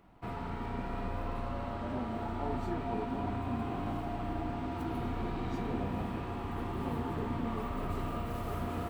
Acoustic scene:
subway